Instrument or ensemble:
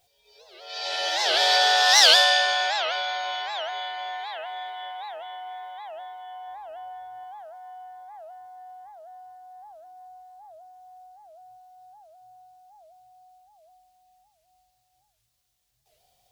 suspended cymbal